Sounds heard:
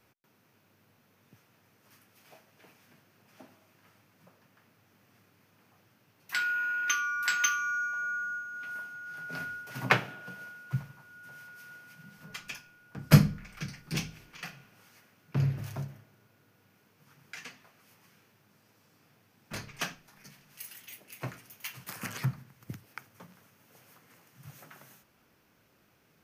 bell ringing, door open close, footsteps, keychain